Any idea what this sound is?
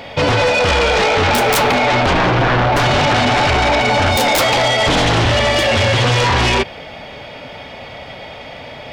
Experimental Guitar and drum machine
this song is easy guitar composition in Bm tonality, where I first experimenting with drum-machine.
echo, drums, lo-fi, atmospheric, reverberation, experimental, distortion, song, music, rock, guitar, ambient, drum-machine, elecric-guitar, electronic, solo, psychedelic, noise, delay, Bm-chord